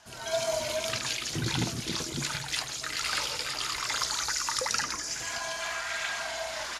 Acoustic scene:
kitchen